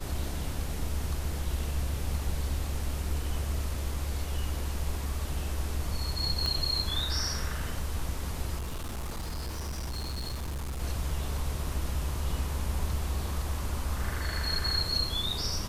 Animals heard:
Black-throated Green Warbler, Hairy Woodpecker, Red-eyed Vireo